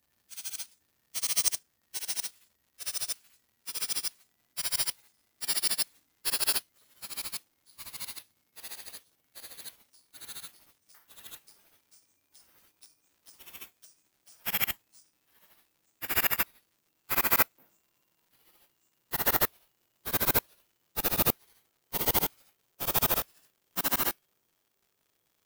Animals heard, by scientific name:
Platycleis intermedia